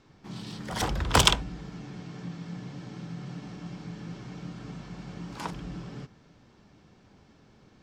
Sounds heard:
coffee machine, window open close